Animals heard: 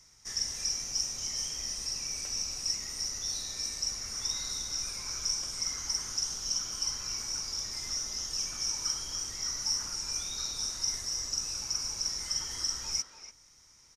Buff-throated Woodcreeper, Hauxwell's Thrush, Piratic Flycatcher, Pygmy Antwren, Thrush-like Wren